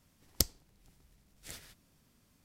Snap-fasteners05
Here I tried to collect all the snap fasteners that I found at home. Most of them on jackets, one handbag with jangling balls and some snow pants.
snap-fasteners, click, clothing-and-accessories, botton